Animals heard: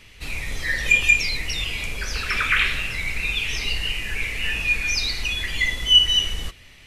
Iiwi, Omao, Red-billed Leiothrix